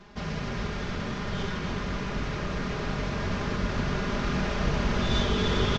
Bangalore, India, Sadashiva Nagar, 2014.01.19
Field recording made on the 19th of January 2014 at a crossroad in Sadashiva Nagar Bangalore, India).
I was not parallel to the road, hence the vehicles don't go straight from one side to the other side, the sound is more dense than with a right-left/leftright movement.
There is one bird singing sometimes.
Recorded with a Zoom H4.
field-recording, india, street, ambience, cars, horn, city, bird, noises, motorcycles, traffic, honking, crossroad, bangalore